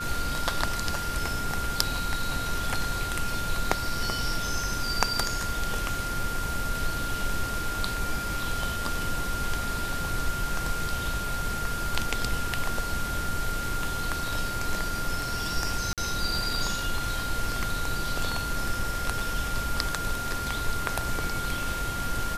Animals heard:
Black-throated Green Warbler, Red-eyed Vireo, Winter Wren